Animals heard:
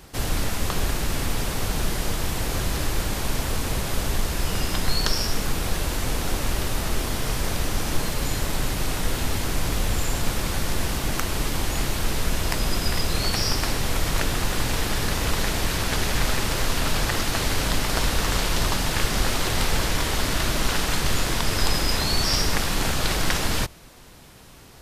Black-throated Green Warbler, Brown Creeper